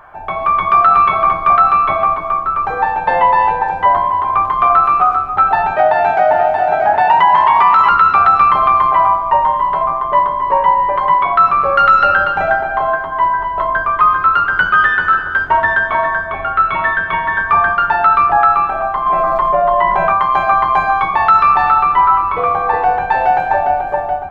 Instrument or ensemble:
solo piano